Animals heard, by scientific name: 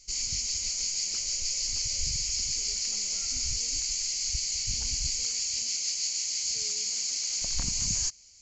Cicada orni